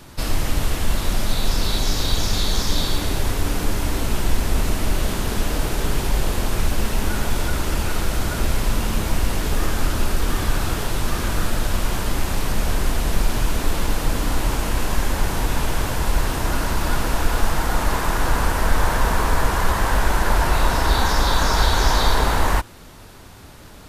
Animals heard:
American Crow, Ovenbird